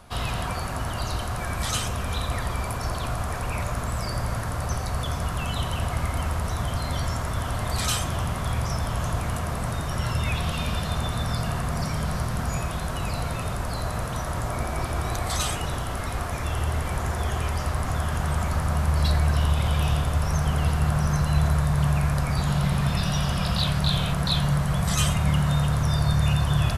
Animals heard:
Common Grackle, Red-winged Blackbird, Song Sparrow